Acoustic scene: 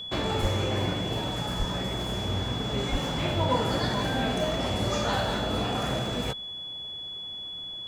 cafe